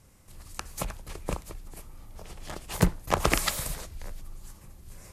tying shoelaces
loop, swoop, and pull.
shoelace, shoes, sneakers, tying, untied